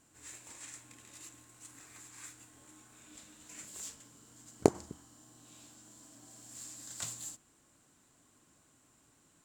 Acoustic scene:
restroom